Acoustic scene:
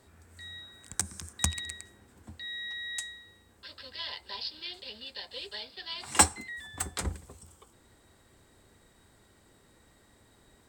kitchen